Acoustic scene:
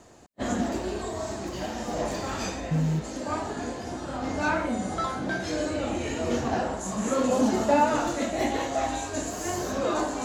crowded indoor